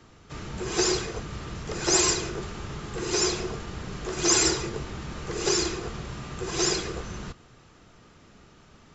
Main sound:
slide rail